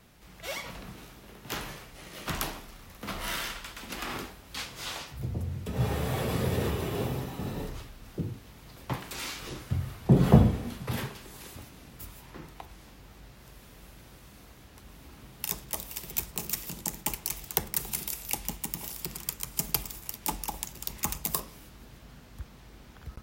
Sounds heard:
footsteps, keyboard typing